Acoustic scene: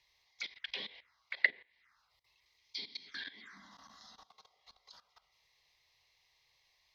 elevator